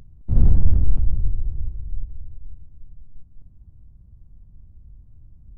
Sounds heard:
boom, explosion